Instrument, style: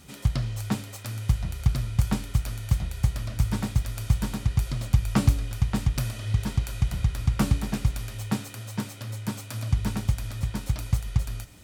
drum kit, jazz